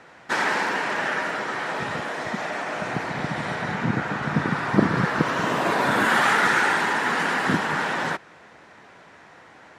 Road Noise 1
Busy motorway in city
Busy-highway, Cars, Drive, Highway, Motorway, Passing, Road, Transportation